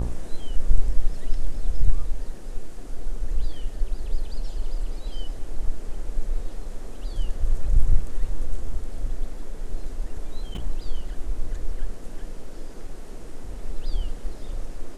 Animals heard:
Hawaii Amakihi